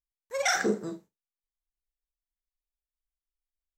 Cartoon Hiccup
Hiccup - cartoon character voice.
voice, hic, Cartoon, character, hiccup